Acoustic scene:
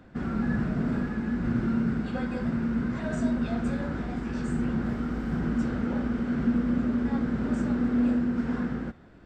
subway